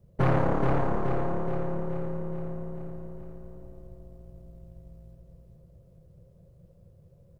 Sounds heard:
acoustic guitar, strum, guitar, plucked string instrument, musical instrument, music